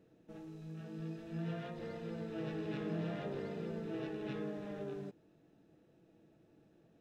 I duplicated a guitar gliding sound (made with a slide, sort of) and mixed the two tracks applying some displacement in time. Was looking for a 'fugue' effect.